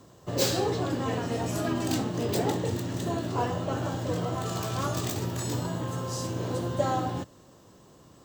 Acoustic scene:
restaurant